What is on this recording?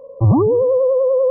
Short sound effects made with Minikorg 700s + Kenton MIDI to CV converter.